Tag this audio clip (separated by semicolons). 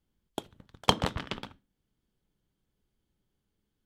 bum; falling; wood